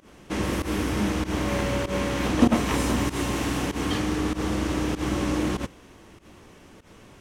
construction backhoe digging up street shovel pavement chunks into dump truck4 Montreal, Canada
backhoe, chunks, construction, digging, into, pavement, shovel, street, up